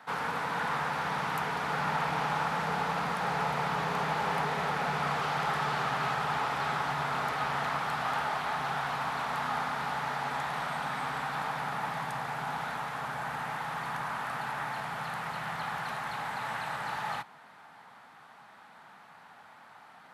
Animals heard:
Northern Cardinal